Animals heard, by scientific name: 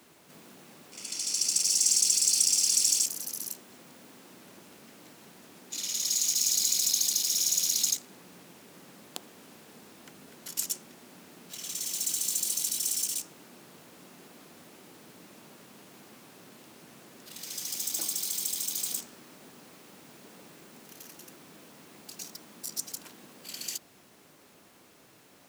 Chorthippus biguttulus